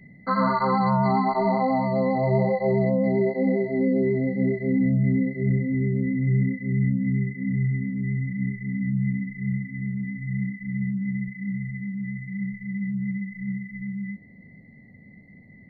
Recorded with Volca FM and Microbrute, processed with DOD G10 rackmount, Digitech RP80 and Ableton